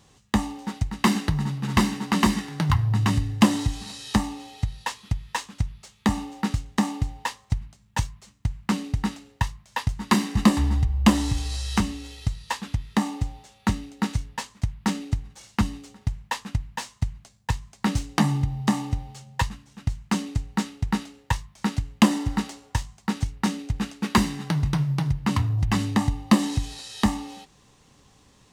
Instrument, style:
drum kit, reggae